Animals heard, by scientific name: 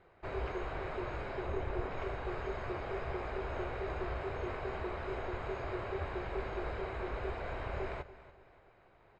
Boana faber